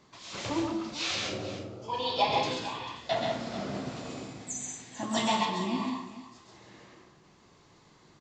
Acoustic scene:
elevator